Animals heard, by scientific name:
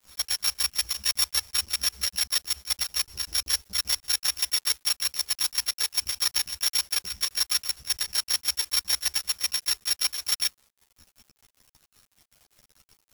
Decticus verrucivorus